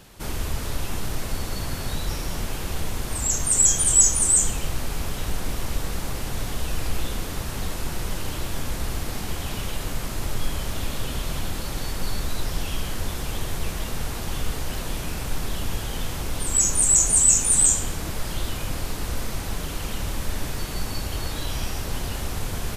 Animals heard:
Black-throated Green Warbler, Blackburnian Warbler, Red-eyed Vireo